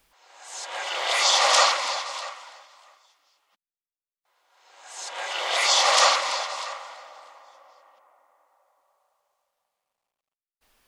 Whisper whoosh effect. My voice was recorded, then processed. Enjoy it. If it does not bother you, share links to your work where this sound was used.
Note: audio quality is always better when downloaded.